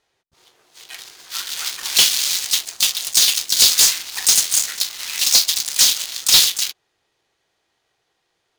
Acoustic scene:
restroom